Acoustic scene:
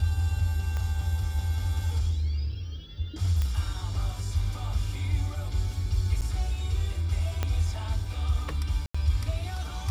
car